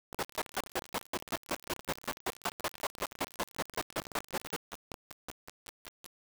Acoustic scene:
park